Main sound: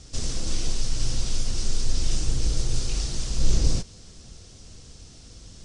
thunder